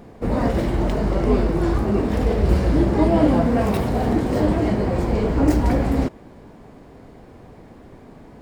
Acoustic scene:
subway station